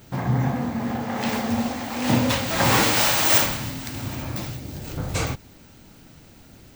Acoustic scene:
elevator